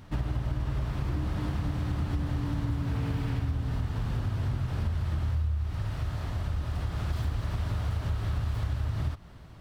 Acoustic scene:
bus